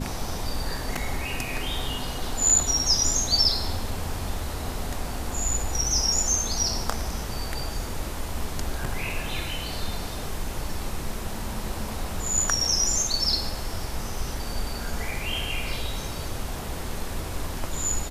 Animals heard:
Black-throated Green Warbler, Brown Creeper, Swainson's Thrush